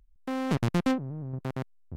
Untitled song5
Loops generated in Propellerhead Reason software.